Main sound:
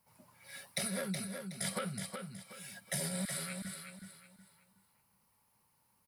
throat clearing